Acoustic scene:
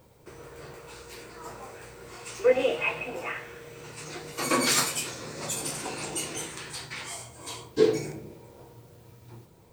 elevator